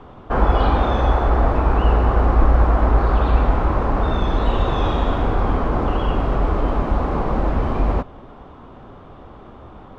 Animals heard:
Blue Jay, Red-eyed Vireo